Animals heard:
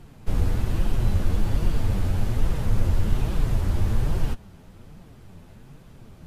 Red-eyed Vireo